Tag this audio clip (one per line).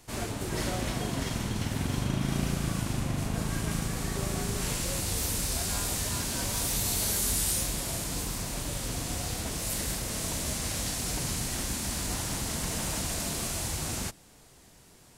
medium
station
traffic
Africa
Uganda
city
gas
slow
crowd